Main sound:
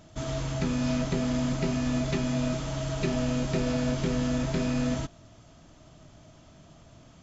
slide rail